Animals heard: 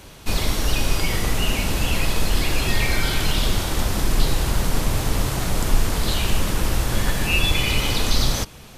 Black-throated Green Warbler, Ovenbird, Red-eyed Vireo, Rose-breasted Grosbeak, Scarlet Tanager, Wood Thrush